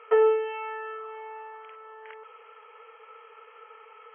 piano note regular A
a, piano, regular